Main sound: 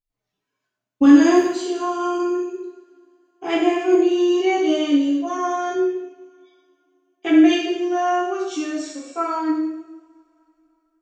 sigh